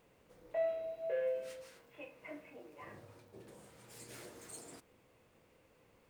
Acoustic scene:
elevator